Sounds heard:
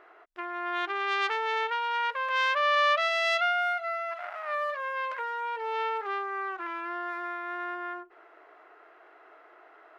trumpet, brass instrument, musical instrument, music